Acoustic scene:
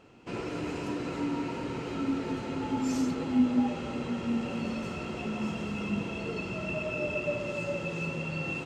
subway